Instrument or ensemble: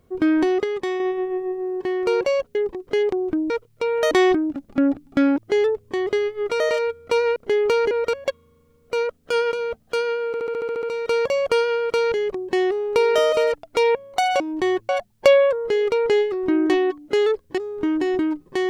acoustic guitar